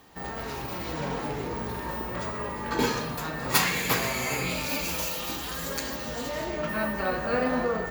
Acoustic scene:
cafe